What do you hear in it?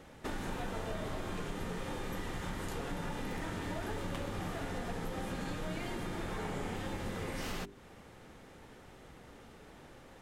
Andén Metro DF México
Paso de tren en andenes del metro Cd de méxico
de, Metro, train, station, Mexico, Cd, Anden, platform